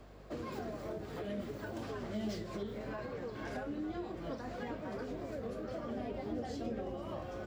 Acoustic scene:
park